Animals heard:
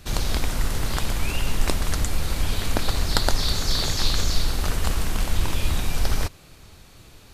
Black-throated Blue Warbler, Great Crested Flycatcher, Ovenbird, Red-eyed Vireo, Tufted Titmouse